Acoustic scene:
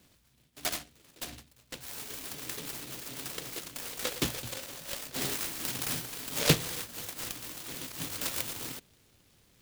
kitchen